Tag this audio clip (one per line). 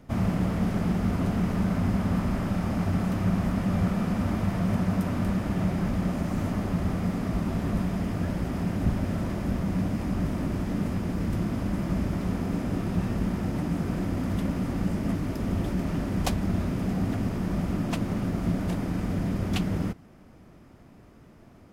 plane
cabin
take-off
airplane